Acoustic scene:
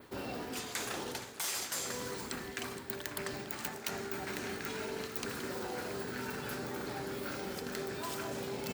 crowded indoor